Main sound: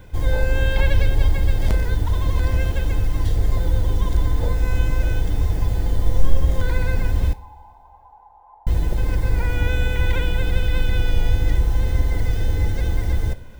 mosquito